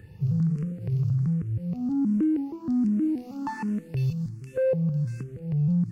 Micron Flute 1
Alesis Micron Stuff, The Hi Tones are Kewl.
ambient, acid, electro, micron, chords, idm, bass, kat, leftfield, beats, alesis, base, synth, glitch